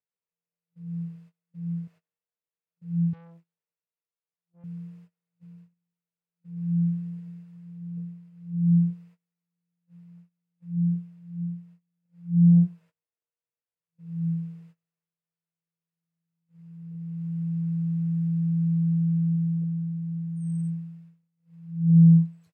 mic tap+mid larsen
microphone tap with ambient sound and mid frequency larsen effects.
Recorded with Rode NTG2 connected to Motu Ultralite MK4
record, microphone, studio, ambient, larsen, mic, frequence, field-recording